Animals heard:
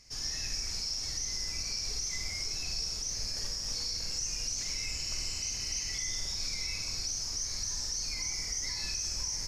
Black-tailed Trogon, Dusky-throated Antshrike, Gray-fronted Dove, Hauxwell's Thrush, Long-billed Woodcreeper, Spot-winged Antshrike, unidentified bird